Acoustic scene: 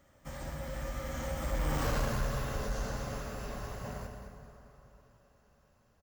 elevator